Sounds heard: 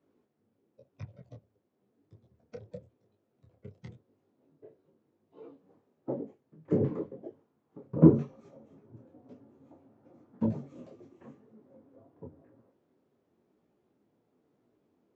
keyboard typing, window open close